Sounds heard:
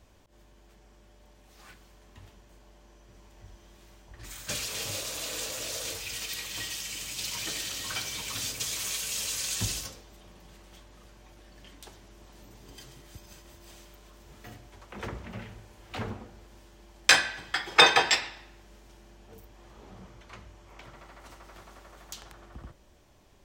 cutlery dishes, running water, wardrobe drawer open close